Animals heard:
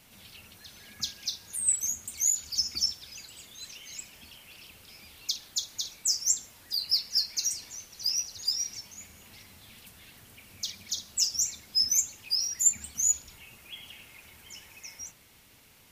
Amethyst Sunbird